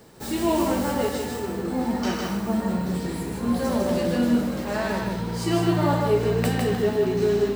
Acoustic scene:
cafe